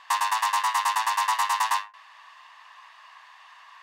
TR LOOP 0405
loop psy psy-trance psytrance trance goatrance goa-trance goa
goa, goa-trance, goatrance, loop, psy, psy-trance, psytrance, trance